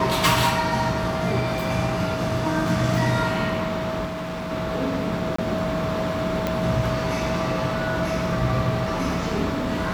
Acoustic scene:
cafe